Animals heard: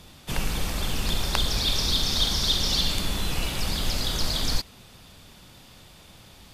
Ovenbird